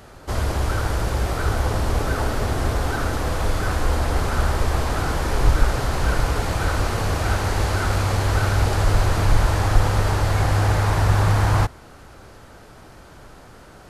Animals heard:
American Crow